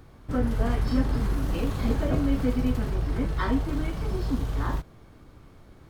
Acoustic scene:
bus